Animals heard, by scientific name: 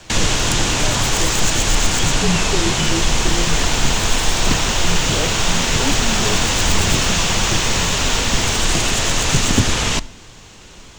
Pseudochorthippus parallelus